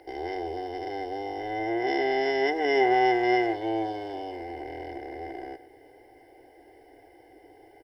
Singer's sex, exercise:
male, scales